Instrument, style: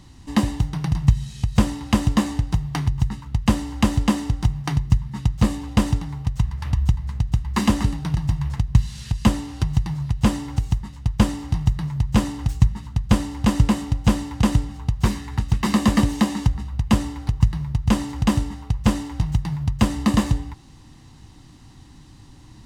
drum kit, rock